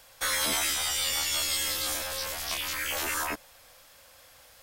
ELECTRONIC BLEND HI PITCH
This is a blend of sounds of electric static space like or erie for sci fi space
buzz, electronic, electronics, erie, fi, sci, space, static